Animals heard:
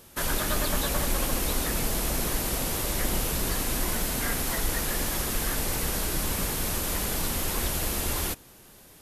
Erckel's Francolin